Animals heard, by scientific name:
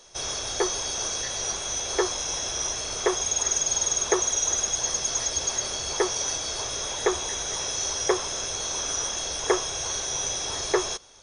Boana faber, Leptodactylus notoaktites